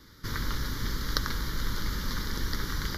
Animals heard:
Black-throated Green Warbler